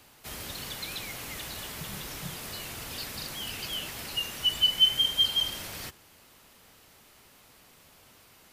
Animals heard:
Sulphur-breasted Bushshrike